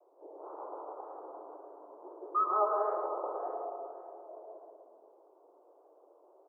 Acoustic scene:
elevator